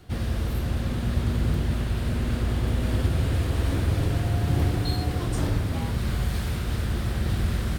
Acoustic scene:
bus